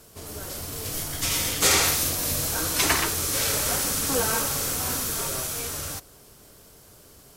This sound was recorded in the UPF's bar. It was recorded using a Zoom H2 portable recorder, placing the recorder next to the waitress while she was preparing a frankfurt.
UPF-CS13, grilling, bar